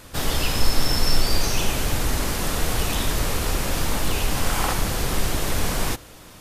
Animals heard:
Black-throated Green Warbler, Red-eyed Vireo